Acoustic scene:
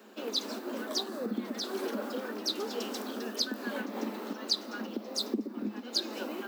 park